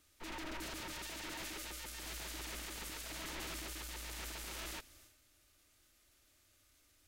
Some Djembe samples distorted